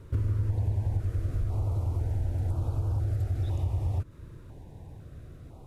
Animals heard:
Red-winged Blackbird